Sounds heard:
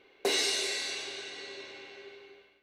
crash cymbal, cymbal, percussion, musical instrument, music